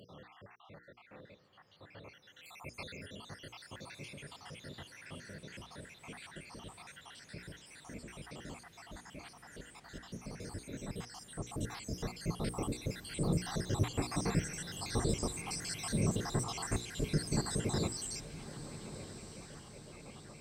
The Biggening Ray
A growth-ray for making things all big and stuff.
Created by recording my actual real growth ray which I used to make some rats massive so that they could pull my carriage like horses.